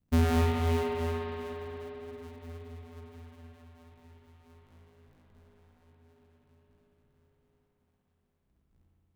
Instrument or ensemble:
harpsichord